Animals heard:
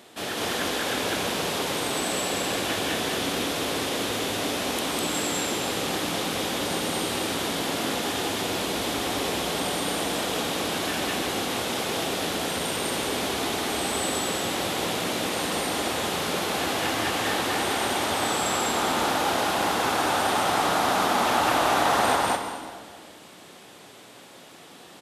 American Robin